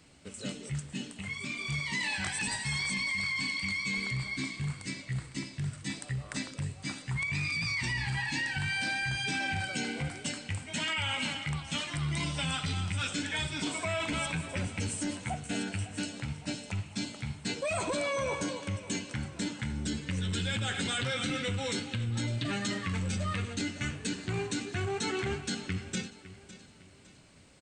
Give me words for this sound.
Man plays a song on a leaf from a nearby bush
Recorded at a Romanian Spring Festival in Lilburn, Georgia.
stage, performance, field, recording, romanian, live, festival, music